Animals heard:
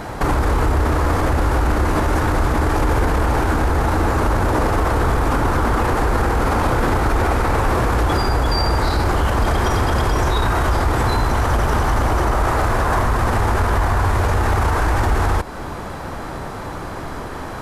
Song Sparrow